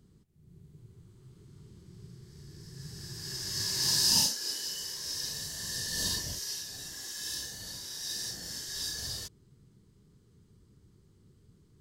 bbwhsc01ShfRvUSIMpour01ShfRv
Large metal bowl scraped with whisk. Granulated, reversed, mutated into a pouring water sound that is also reversed and granulated.